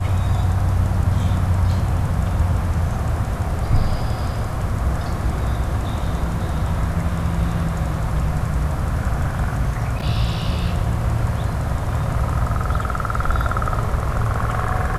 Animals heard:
Common Grackle, Red-winged Blackbird